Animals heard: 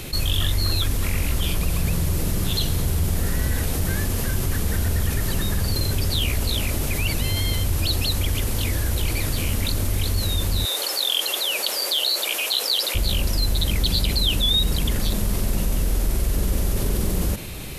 Erckel's Francolin, Eurasian Skylark